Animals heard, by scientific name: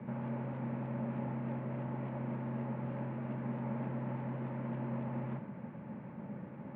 Zeuneriana abbreviata